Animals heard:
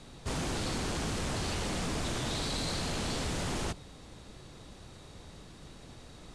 American Goldfinch, Eastern Wood-Pewee